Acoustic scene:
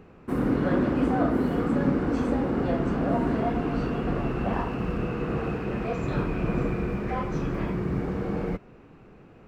subway